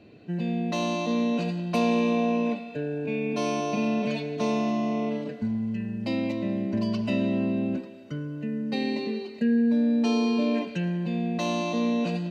indie rockin'4.2
Please use it sample and make something good :-)
If you use this riff please write my name as a author of this sample. Thanks. 90bpm
good, calm, tranquil, emo, peaceful, satan, mellow, vs, phrase, film, angel, rock, guitar, indie, cinematic, movie, dramatic, repetition, relaxed, plucked, evil